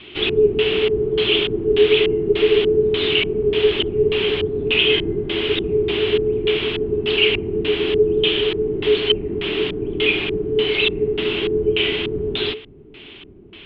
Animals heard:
Red-eyed Vireo, Wood Thrush